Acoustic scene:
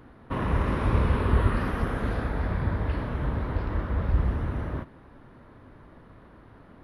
street